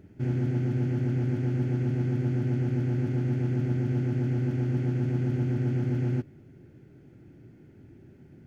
Quiet Car Motor
The sound of a newer car in idle